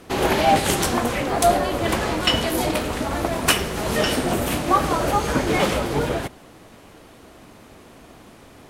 AMB DXB Airport DutyFree
Dubai Airport Duty Free.
Airport, Ambience, Crowd, Dubai, Duty-Free, UAE